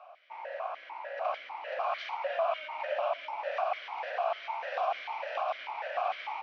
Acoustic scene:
subway